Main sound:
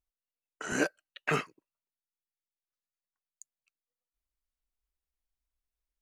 throat clearing